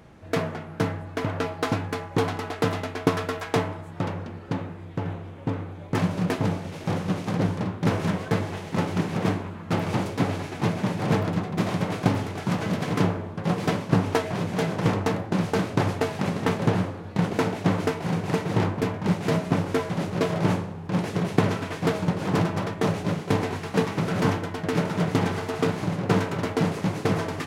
batucada close distance barcelona 11 setembre crowd people on background